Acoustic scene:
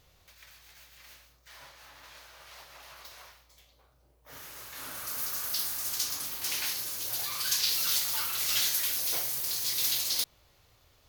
restroom